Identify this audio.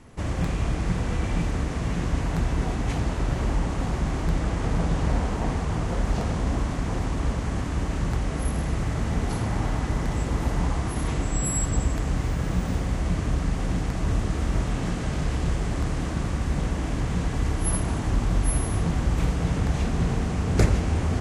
Sounds of the city and suburbs recorded with Olympus DS-40 with Sony ECMDS70P. Sounds of traffic downtown in West Palm Beach.
traffic, city, field-recording